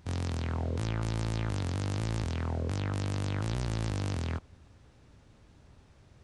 Fake Moog
This is a Moog style bass created using Native Instruments Monak.
Electric-Dance-Music, Music